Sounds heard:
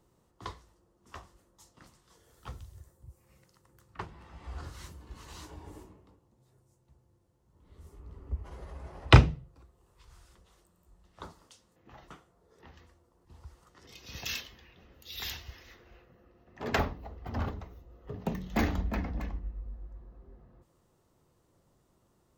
wardrobe drawer open close